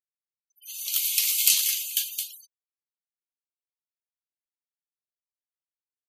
Opening a shower curtain.